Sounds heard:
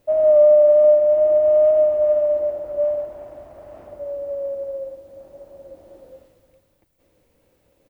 wind